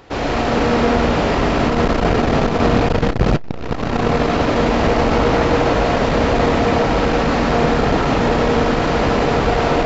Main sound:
fan